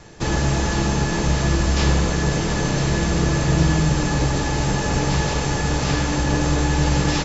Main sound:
fan